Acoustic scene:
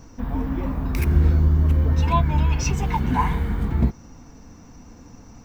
car